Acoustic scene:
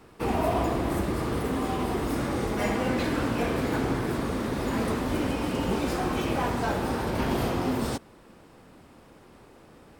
subway station